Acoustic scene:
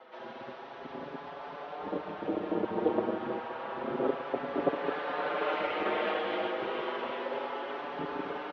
street